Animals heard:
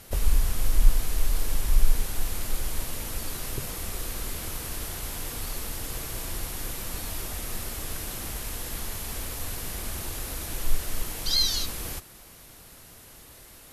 Hawaii Amakihi